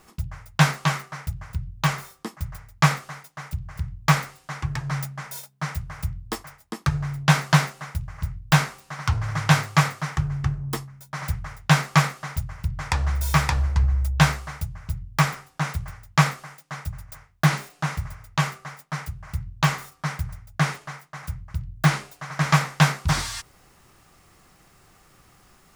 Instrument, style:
drum kit, latin